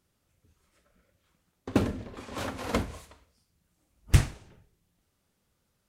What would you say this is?
fridge oc 2
Opening fridge, taking out milk. Putting milk back, closing fridge.
door, fridge, kitchen, milk